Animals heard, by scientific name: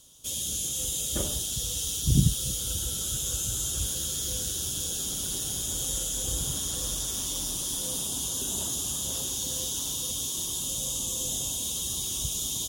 Cicada barbara